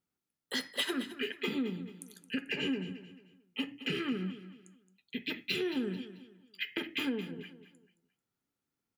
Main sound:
throat clearing